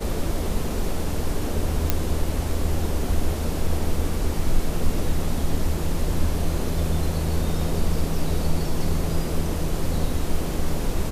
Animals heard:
Winter Wren